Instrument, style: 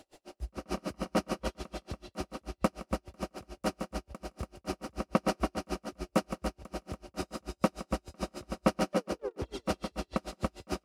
drum kit, rock